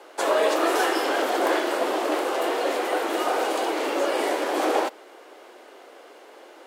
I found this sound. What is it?
In the Ikebukuro Subway station in Tokyo, below ground. You can hear people walking, talking, and the trains pass below and overhead.
Recording made on 23 July 2009 with a Zoom H4 recorder. Light processing done in Peak LE.